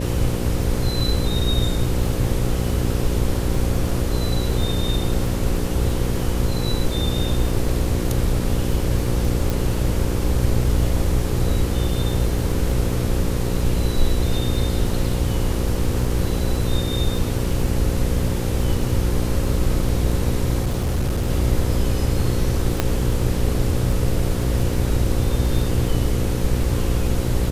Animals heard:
Black-capped Chickadee, Black-throated Green Warbler, Ovenbird